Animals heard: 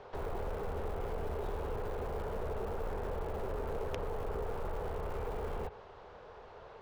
Hermit Thrush